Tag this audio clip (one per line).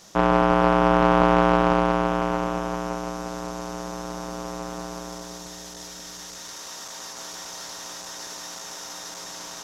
hum
transformer
electromagnetic
electric